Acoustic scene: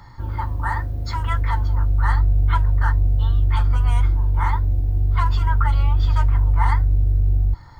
car